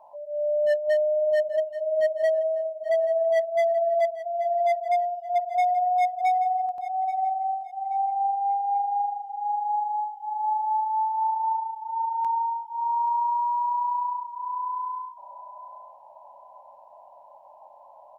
I've generated a whistle effect who start at 440Hz and ends at 1320Hz with logarithmic interpolation, I applieda "phaser" effect, followed by a fade-in.A wahwah effect from 7 to 15 seconds, a tremolo effect from 15 to 20 seconds and finely a fade-out starting at 21 seconds and ending at 25 seconds.